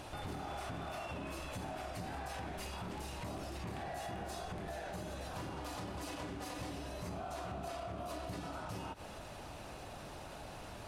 TRATADA190127 0793 organoizada uuuuuu
Radio Talk - Stadium - Recording - Soccer - Ambience
Stadium, Talk, Recording, Radio, Ambience, Soccer